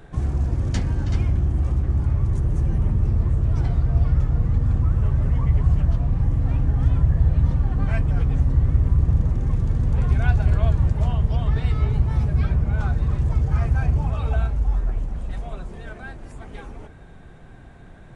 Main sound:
ship or boat